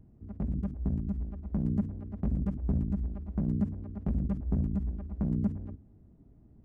motion delay sound 4
sound crested in ableton with motion delay effect.